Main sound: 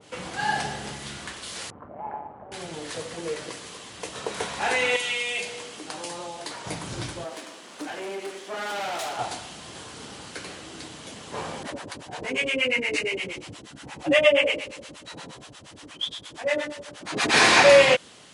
cow moo